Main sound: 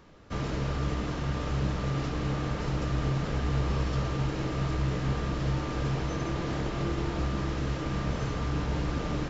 fan